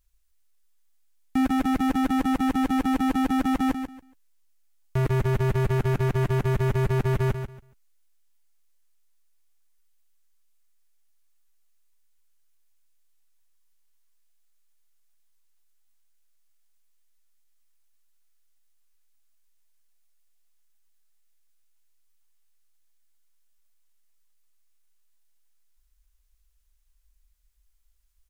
Target Lock 100 bpm beep
A target lock beep (in my mind similar to the beeps heard in the Death Star strategy session in Star Wars) playing at 100 BPM.
beep, HUD, laser, Lock, Sci-fi, ship, space, star, Target, Urgent, wars